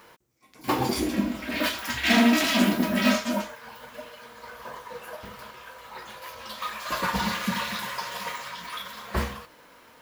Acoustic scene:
restroom